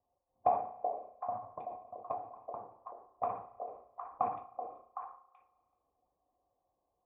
mySound GPSUK Wooden-object
Galliard, Primary, School, UK, wooden